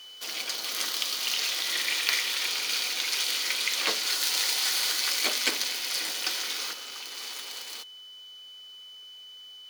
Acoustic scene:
kitchen